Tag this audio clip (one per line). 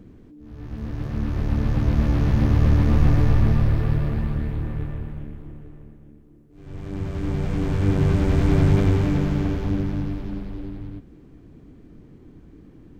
scary
space
beam
evil
stranger
low
sci-fi
weird
scifi
laser
science
bladerunner
things
scan
creepy
fiction
droid
alien
epic
tone
futuristic